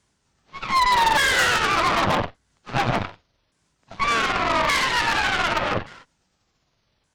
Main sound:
horse neigh